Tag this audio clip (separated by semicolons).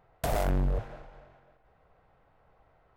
hardstyle; bass; kick